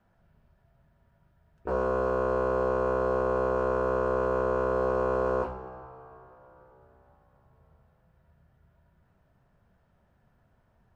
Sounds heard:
organ, keyboard (musical), musical instrument, music